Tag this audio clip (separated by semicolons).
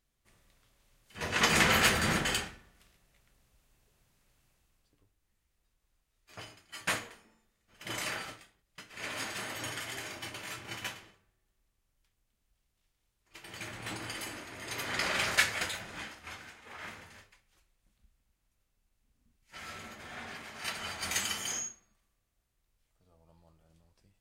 drags; heavy; metal